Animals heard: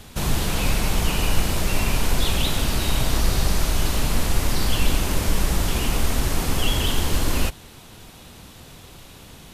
American Robin, Black-throated Blue Warbler, Red-eyed Vireo